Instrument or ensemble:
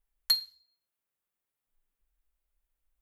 xylophone